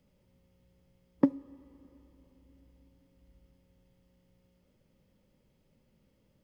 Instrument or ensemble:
electric guitar